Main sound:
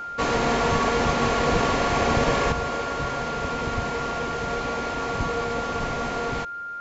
fan